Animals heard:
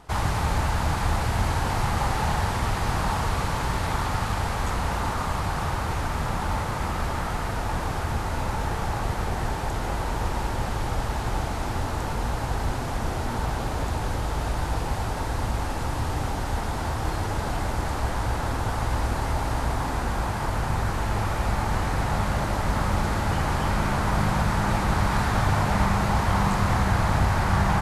unidentified bird